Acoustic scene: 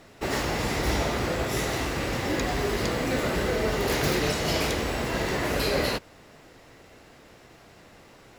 crowded indoor